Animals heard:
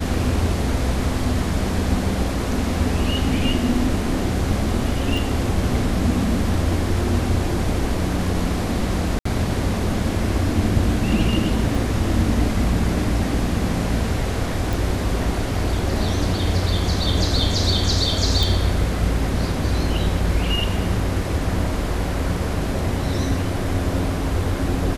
American Goldfinch, Great Crested Flycatcher, Ovenbird